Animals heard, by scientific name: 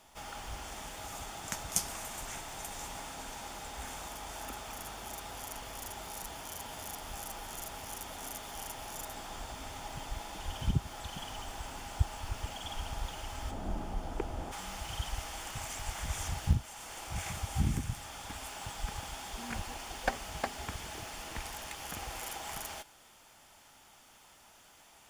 Pseudochorthippus parallelus